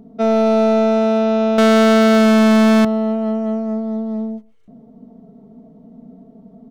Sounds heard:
wind instrument and woodwind instrument, musical instrument, music